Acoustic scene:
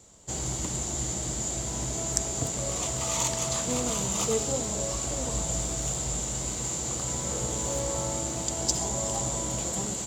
cafe